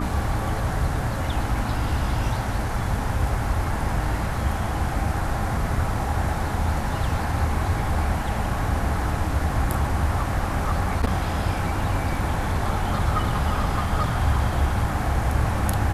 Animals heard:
Canada Goose